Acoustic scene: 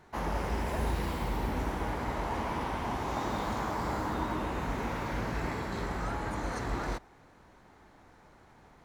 street